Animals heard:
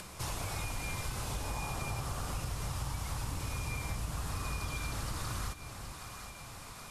Sulphur-breasted Bushshrike